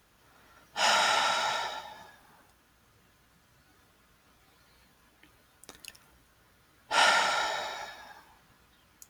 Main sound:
sigh